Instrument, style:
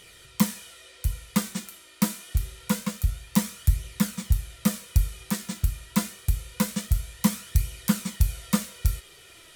drum kit, rock